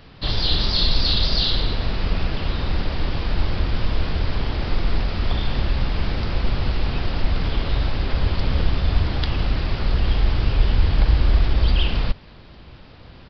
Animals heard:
Ovenbird, Red-eyed Vireo